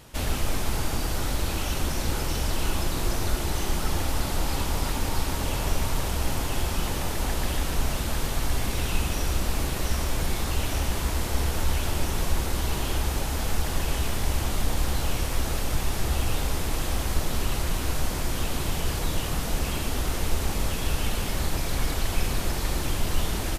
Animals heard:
Ovenbird, Red-eyed Vireo